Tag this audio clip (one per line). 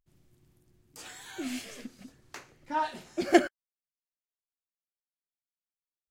dead-season
zombie
splat
foley
blood
gore
flesh
horror